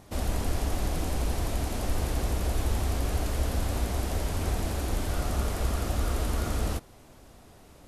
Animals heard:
American Crow